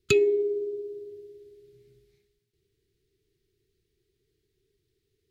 Kalimba (note G# + harmonics)
A cheap kalimba recorded through a condenser mic and a tube pre-amp (lo-cut ~80Hz).
Tuning is way far from perfect.
thumb, kalimba, ethnic, african, instrument, piano, thumb-piano